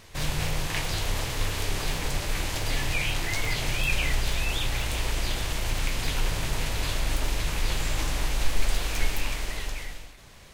Rain Birds 3
Medium rain on grass and tiles, Birds (Wood Pigeon, Blackbird, Swallow), recorded on a porch on a garden.
swallow, birds, rain, pigeon, blackbird